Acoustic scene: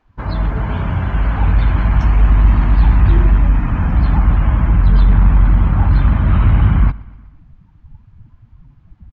park